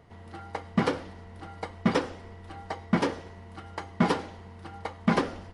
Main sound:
jackhammer